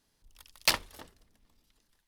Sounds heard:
crack, wood